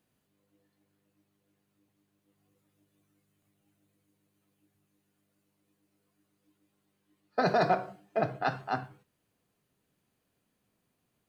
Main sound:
laughter